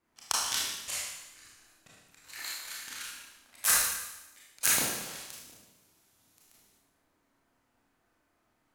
Matchbox Lighting Match Stick
Opening of a small matchbox, grabbing a match and lighting it. I had to strike the surface twice, the match gets lit with the second strike. It gets blown out at the end. After striking the phosphorus surface, the noise you hear is actually caused by the flame and burning wood and escaping gases on the match!
Recorded with Sennheiser ME 64 on Focusrite Scarlett.
If you use my sound I would love to see, how. If you like, share your project.